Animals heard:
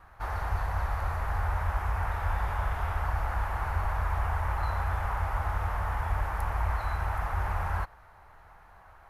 unidentified bird